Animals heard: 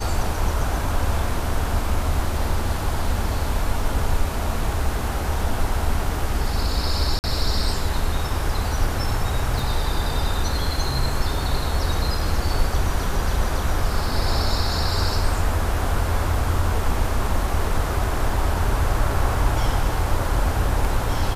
Blackburnian Warbler, Pine Warbler, Winter Wren, Yellow-bellied Sapsucker